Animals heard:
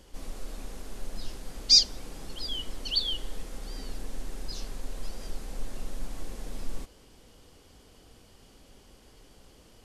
Hawaii Amakihi